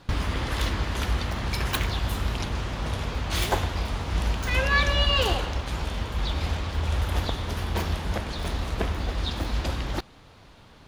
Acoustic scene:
residential area